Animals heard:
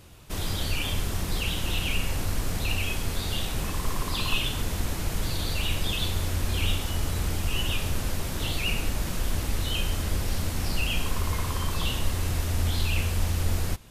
Downy Woodpecker, Hermit Thrush, Red-eyed Vireo